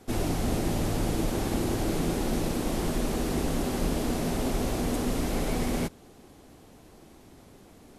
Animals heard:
White-breasted Nuthatch